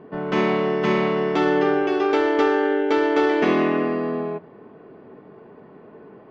On Rd piano loop 2
Was in a pile of older stuff about to be deleted! Can be applied to various styles.
Slight mixing applied. An untouched download is should also be available.
16-bars, piano, On-Road, chords